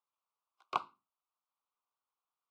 Book Drop - 2
Dropping a book